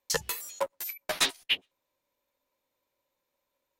A pack of loopable and mixable electronic beats which will loop at APPROXIMATELY 150 bpm. You need to string them together or loop them to get the effect and they were made for a project with a deliberate loose feel.